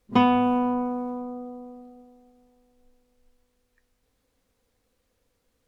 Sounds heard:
guitar, plucked string instrument, musical instrument, music